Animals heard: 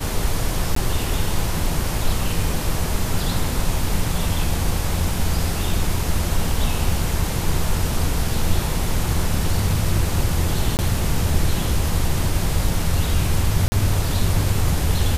Red-eyed Vireo